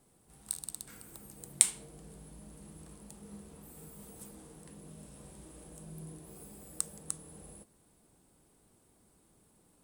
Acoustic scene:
elevator